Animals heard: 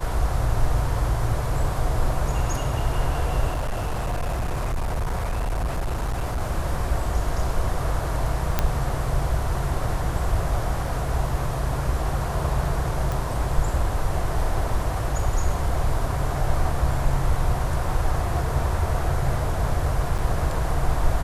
Black-capped Chickadee, unidentified bird